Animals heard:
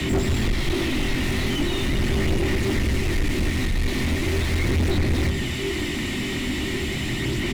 Black-capped Chickadee, Red-winged Blackbird